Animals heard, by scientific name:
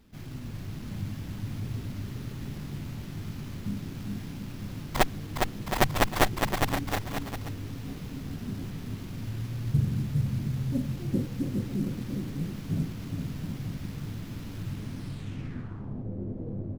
Tessellana tessellata